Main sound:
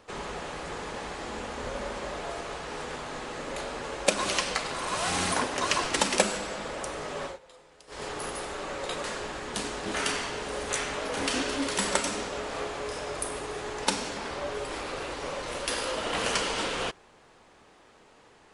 sewing machine